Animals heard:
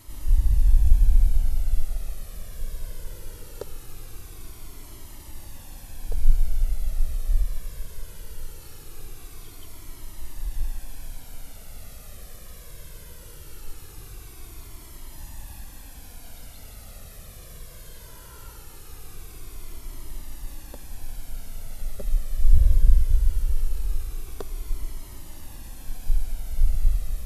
Eurasian Skylark, Hawaii Amakihi